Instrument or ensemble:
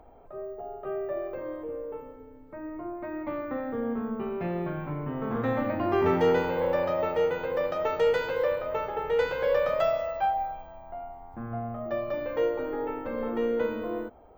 solo piano